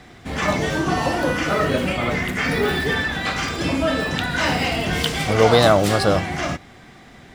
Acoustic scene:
restaurant